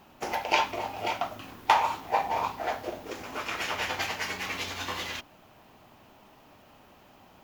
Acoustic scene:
restroom